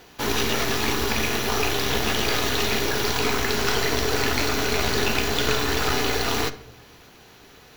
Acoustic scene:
restroom